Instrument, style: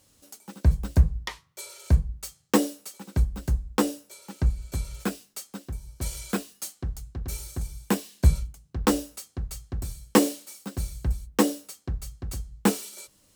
drum kit, rock